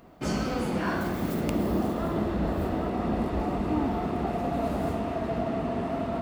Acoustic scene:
subway station